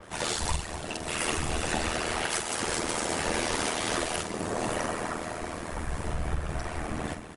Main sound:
waves